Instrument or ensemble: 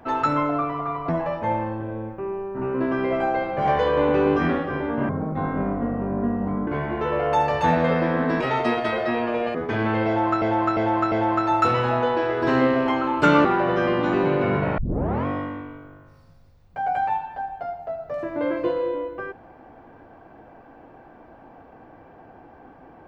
solo piano